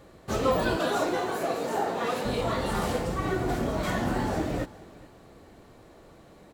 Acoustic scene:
crowded indoor